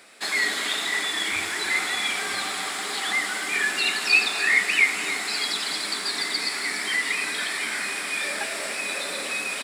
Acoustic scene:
park